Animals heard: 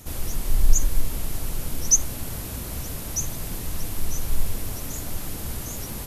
White-crowned Sparrow